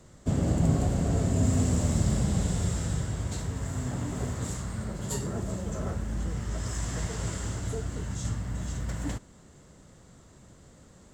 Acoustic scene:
bus